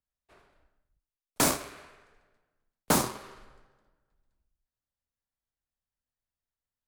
iron snare recording in H4n ZooM at iron box car